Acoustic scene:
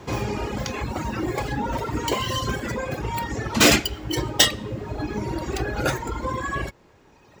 restaurant